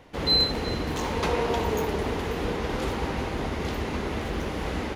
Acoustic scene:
subway station